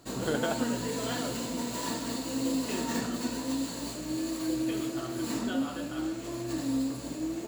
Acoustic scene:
cafe